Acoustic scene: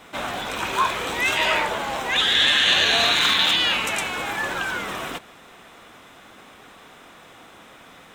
park